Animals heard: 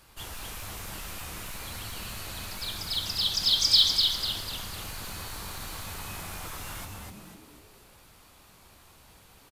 American Robin, Black-throated Blue Warbler, Ovenbird, Pine Warbler, Red-breasted Nuthatch, Red-eyed Vireo